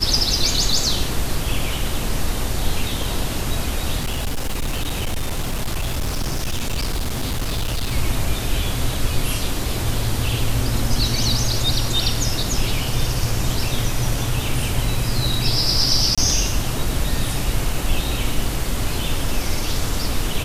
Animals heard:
Black-throated Blue Warbler, Chestnut-sided Warbler, Indigo Bunting, Northern Parula, Ovenbird, Red-eyed Vireo